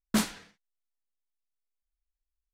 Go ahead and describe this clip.
Snare 42 of the Zero Logic kit I made :DYou're not getting them all :
drum, zero, logic, snare